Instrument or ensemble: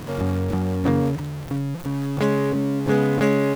acoustic guitar